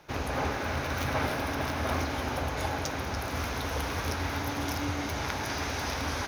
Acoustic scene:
street